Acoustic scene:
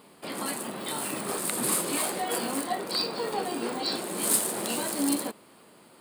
bus